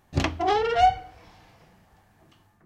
Opening a squeaking door to a room. (Recorder: Zoom H2.)
unprocessed, recording, door